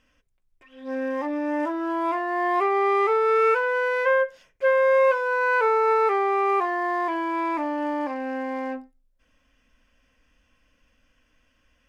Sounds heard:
wind instrument and woodwind instrument, musical instrument, music